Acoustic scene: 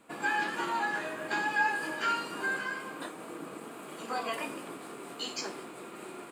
subway